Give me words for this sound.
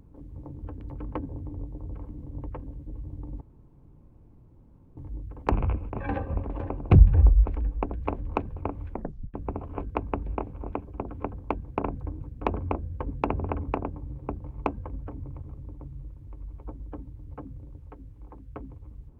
A stereo contact-microphone-recording of hitting a wire with a stick. The mics are mounted about two meters apart on a 50 meter steel-wire hanging over a marsh in the forest. The recording has some coarse compression, but otherwise uneditet/processed. Beware of high bass!